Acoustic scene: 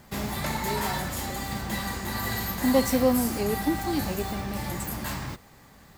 restaurant